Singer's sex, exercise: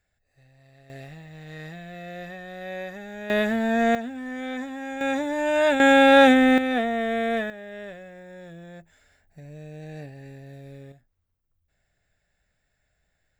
male, scales